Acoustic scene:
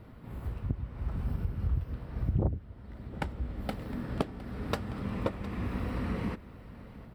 residential area